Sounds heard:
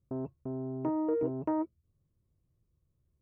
piano, keyboard (musical), musical instrument, music